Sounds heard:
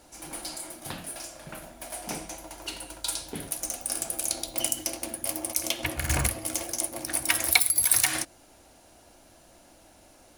door open close, footsteps, keychain, running water